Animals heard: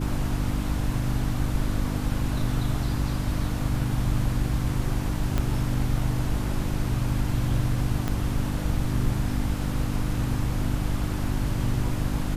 Indigo Bunting